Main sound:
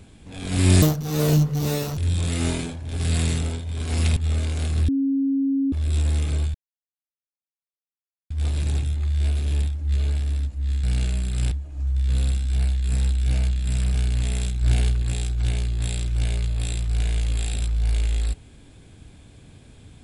singing